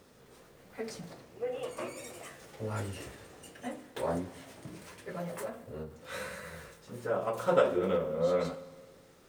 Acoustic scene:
elevator